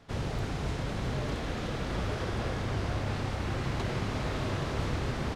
collab-20220426 PlacaLlucmajor Transit Noisy
Urban Ambience Recording in collab with La Guineueta High School, Barcelona, April-May 2022. Using a Zoom H-1 Recorder.
Noisy, Transit, Wind